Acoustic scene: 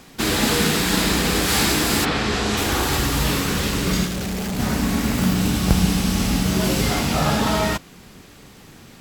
restaurant